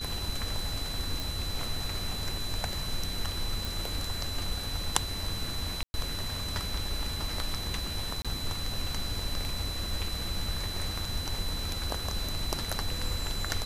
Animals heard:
Golden-crowned Kinglet, Mourning Dove